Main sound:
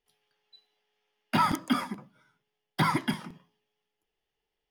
cough